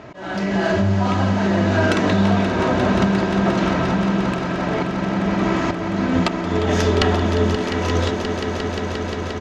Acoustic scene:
restaurant